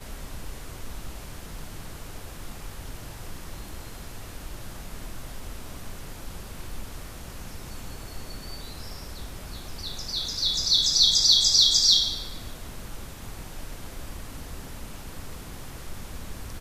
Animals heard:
Black-throated Green Warbler, Ovenbird